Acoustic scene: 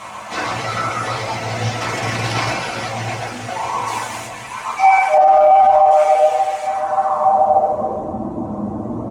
elevator